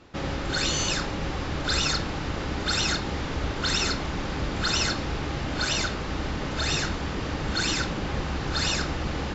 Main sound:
slide rail